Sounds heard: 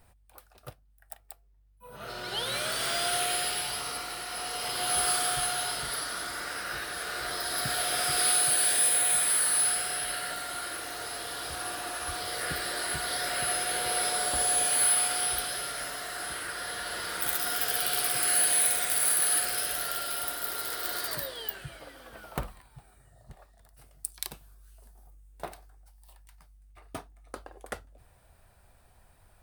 footsteps, vacuum cleaner